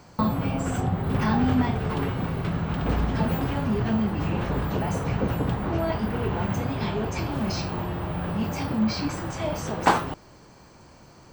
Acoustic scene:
bus